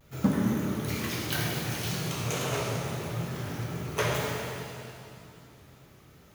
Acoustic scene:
restroom